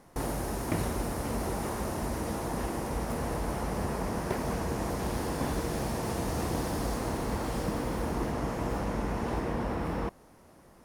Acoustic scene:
subway station